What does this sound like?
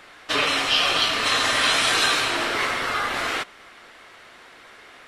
19.12.2010: about 19.00. tv section in Real supermarket in M1 commercial center in Poznan on Szwajcarska street in Poznan.